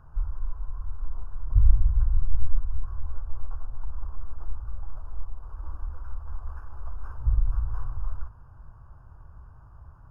Ambient level / location sound 2
Level sound, ambient.
level, ambiance, experimental, evolving, disgusting, drone, pad, disgust, scary, sinister, location, nature, dying, light, background, stalker, background-sound, fear, haunted, ambient, anxious, horror, atmos, creepy, loading, soundscape